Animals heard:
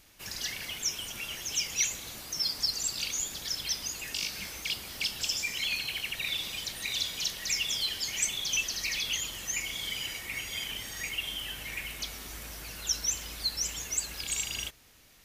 Amethyst Sunbird, Gray-backed Camaroptera, White-browed Robin-Chat